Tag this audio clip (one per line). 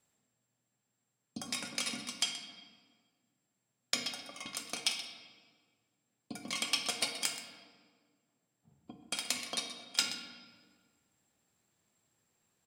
home-recording
ableton-live
field-recording